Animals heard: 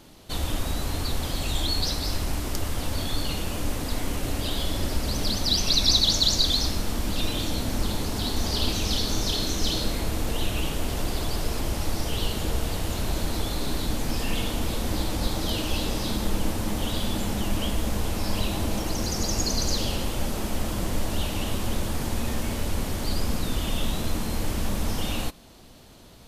Black-throated Blue Warbler, Chestnut-sided Warbler, Eastern Wood pewee, Ovenbird, Red-eyed Vireo, Wood Thrush